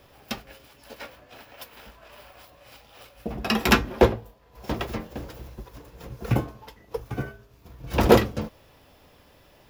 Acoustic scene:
kitchen